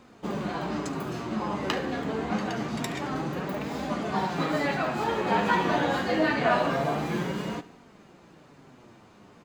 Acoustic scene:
restaurant